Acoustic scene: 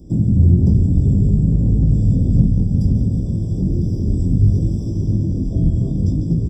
bus